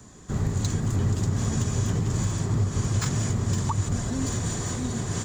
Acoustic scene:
car